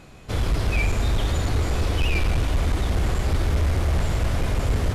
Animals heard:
American Robin, unidentified bird